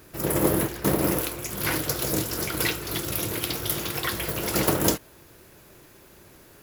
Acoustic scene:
kitchen